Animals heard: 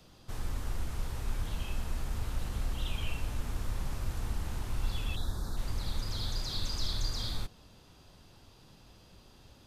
Ovenbird, Red-eyed Vireo